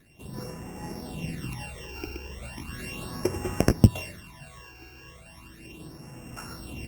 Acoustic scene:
cafe